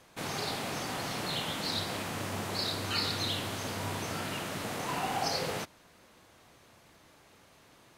High Noon in Suburbia
..the family, the neighbors, their kids and the Easter Bunny.
ambience, Neubaugebiet, Baden-Wuerttemberg, neighborhood, Suburbia, Ostern, banlieue, Eningen, kids, High-Noon, ambiance, gardens, families, suburban, Easter, urban, suburbs, atmosphere, springtime, backyards, Stuttgart, bourgeoise-hood, field-recording, residential